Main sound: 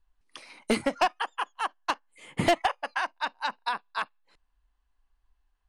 laughter